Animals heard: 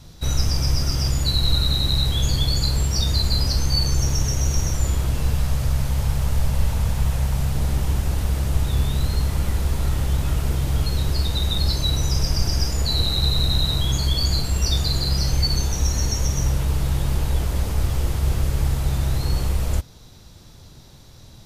American Crow, Eastern Wood pewee, Winter Wren